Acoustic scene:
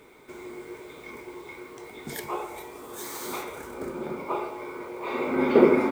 subway